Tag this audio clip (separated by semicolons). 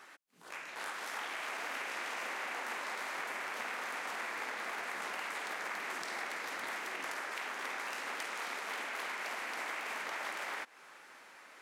applauding; cheering; clapping